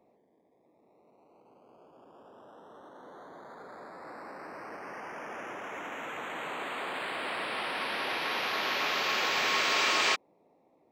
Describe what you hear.
Riser Cymbal 01
Riser made with Massive in Reaper. Eight bars long.
edm, riser, trance